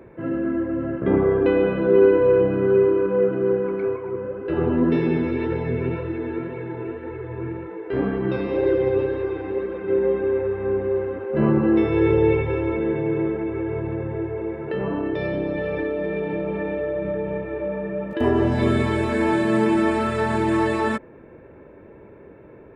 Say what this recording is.
Decay - Depressive melodic ambiant
Piano Cellos and guitar.
ambiant, atmospheric, background, cello, cinematic, dramatic, film, guitar, movie, orchestral, piano, reverb